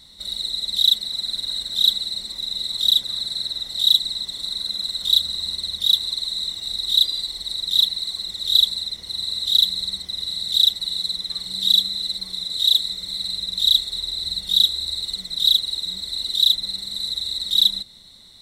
MerlothPark crickets1
Cricket concert at nightfall in Marloth Park near Crocodile River, South Africa. Marantz PMD751, Vivanco EM35.
cricket, savanna